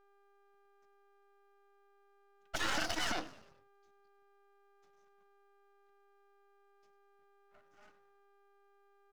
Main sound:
cough